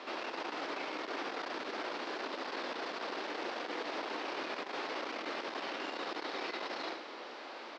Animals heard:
American Robin, Brown Creeper, Ovenbird